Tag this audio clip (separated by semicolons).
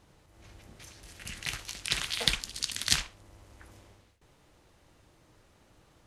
bones; breaking; cauliflower; foley; horror; pulse; vegetable